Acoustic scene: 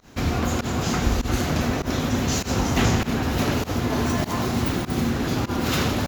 subway station